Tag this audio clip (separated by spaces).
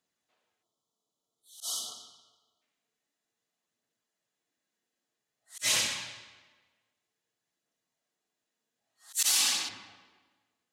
unknown dark brush reverb